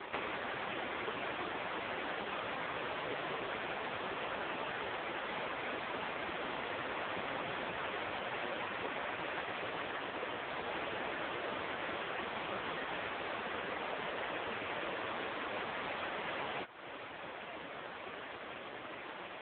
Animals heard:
Black-throated Green Warbler, Blackburnian Warbler